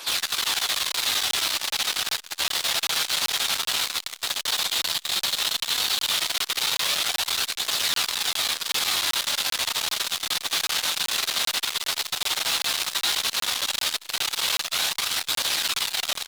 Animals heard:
Blackburnian Warbler, Ovenbird